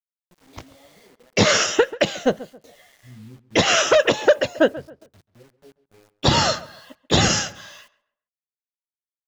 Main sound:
cough